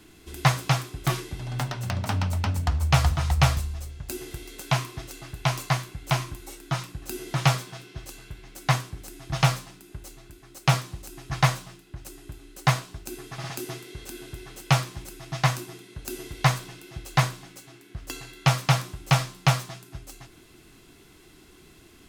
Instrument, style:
drum kit, latin